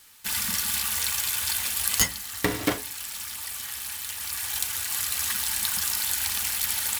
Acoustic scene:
kitchen